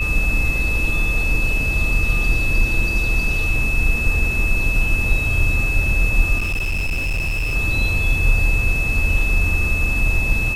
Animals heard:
Hermit Thrush, Ovenbird, Red-eyed Vireo